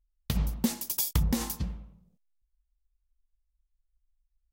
eardigi drums 12
This drum loop is part of a mini pack of acoustic dnb drums
dnb, drum-loop, drums, jungle, percs, percussion-loop